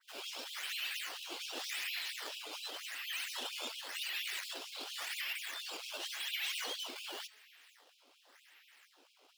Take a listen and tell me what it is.
Massive colony of sea birds recorded on Bush Key in Dry Tortugas National Park. Recorded with Zoom H1, HP filtered in Pro Tools to reduce wind noise.